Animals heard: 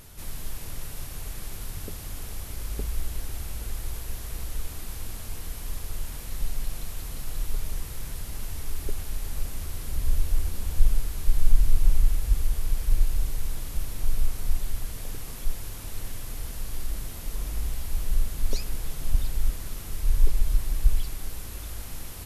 Hawaii Amakihi